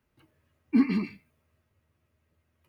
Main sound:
throat clearing